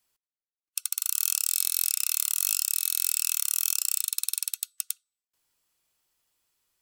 Angel Fly Fish Reel Slow Wind 2
Hardy Angel fly fishing reel winding in slowly
pulling, turning, clicking, reel, fly, winding, retrieve, fishing